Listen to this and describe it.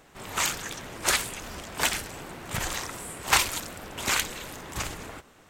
Hiking on Soft Ground 1 - Through Mud Then Slipping
Sound of heavy footsteps on soft ground and through mud. Included bit near the end that sounds like me slipping on the mud.
Recorded at Springbrook National Park, Queensland using the Zoom H6 Mid-side module.
steps, mud, ground, walking, footsteps, feet, foot, hiking, heavy, footstep, fall, walk, slip, step